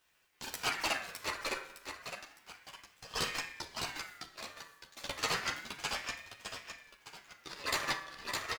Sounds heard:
car, motor vehicle (road), vehicle